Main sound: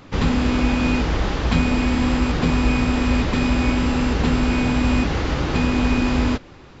slide rail